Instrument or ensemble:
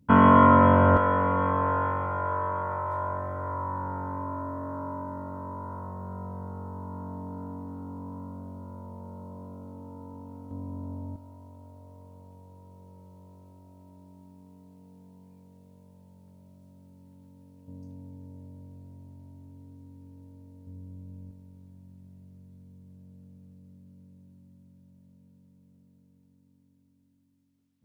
grand piano